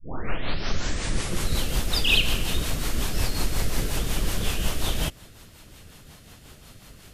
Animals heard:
Blackburnian Warbler, Red-eyed Vireo, Scarlet Tanager